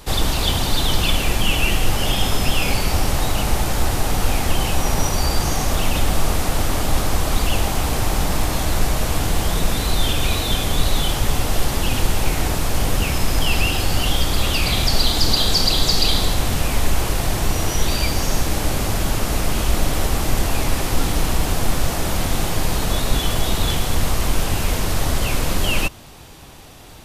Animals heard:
Black-throated Green Warbler, Ovenbird, Red-eyed Vireo, Scarlet Tanager, Veery